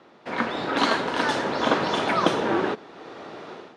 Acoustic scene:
park